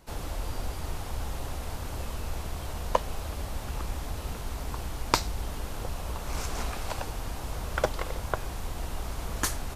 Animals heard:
American Robin